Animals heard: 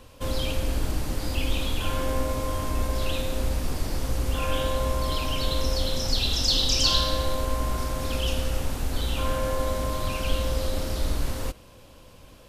Ovenbird, Red-eyed Vireo